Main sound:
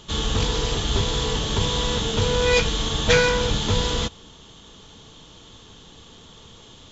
slide rail